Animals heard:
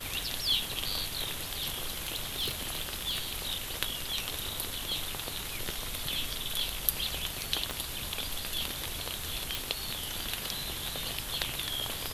Eurasian Skylark, Hawaii Amakihi